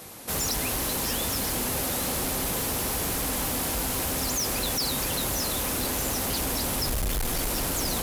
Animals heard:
Warbling White-eye